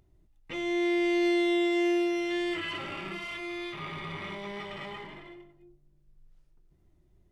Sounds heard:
bowed string instrument, musical instrument, music